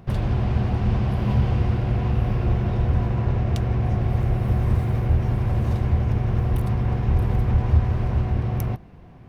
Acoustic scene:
car